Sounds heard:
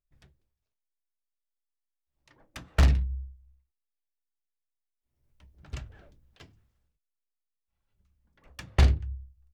slam, thump and thud, door, domestic sounds and home sounds